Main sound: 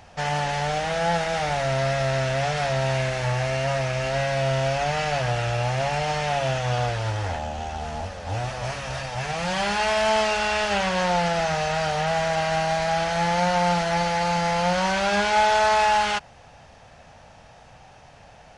chainsaw